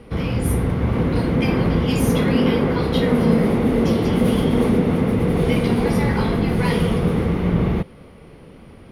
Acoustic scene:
subway